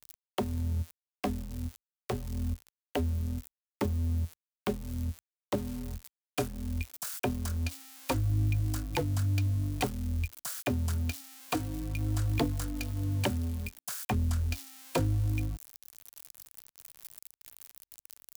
ReDDy Beats — Composition #1
Music, percussion, sound
Music, sound, percussion